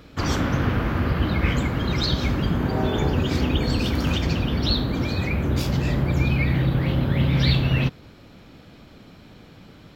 bird sounds
birds, field-recording, virginia